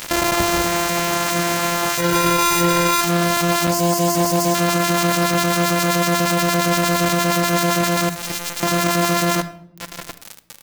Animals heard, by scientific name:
Diceroprocta eugraphica